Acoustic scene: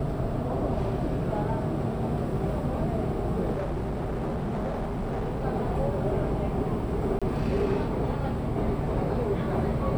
subway